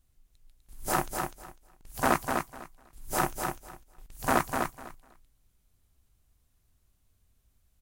walking on snow
footstep, snow, walk, walking, steps, footsteps